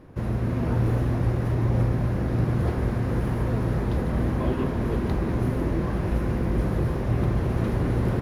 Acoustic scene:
subway